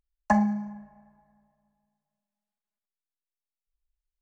Metal Timbale 021
drum, god, trash